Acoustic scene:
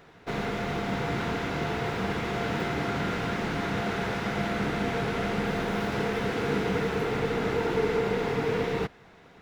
subway